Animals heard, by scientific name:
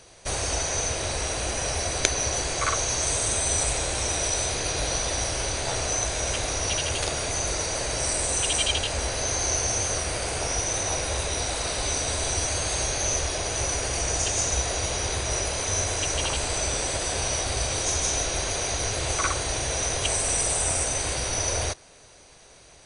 Phyllomedusa distincta, Scinax rizibilis